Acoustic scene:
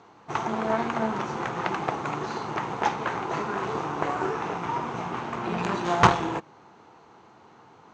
cafe